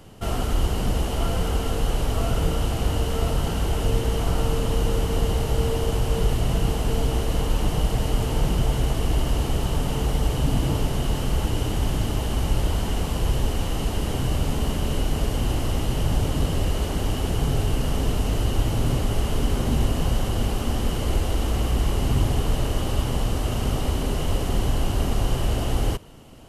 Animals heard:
Canada Goose